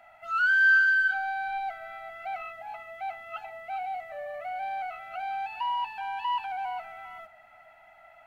irish folk riff
Folk riff played by me, mixed with Audacity